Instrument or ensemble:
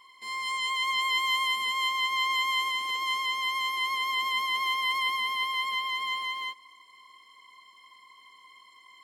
viola